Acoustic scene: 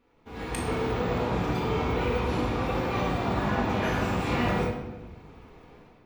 restaurant